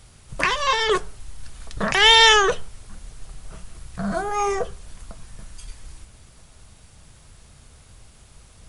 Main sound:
cat meow